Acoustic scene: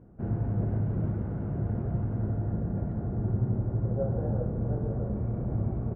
subway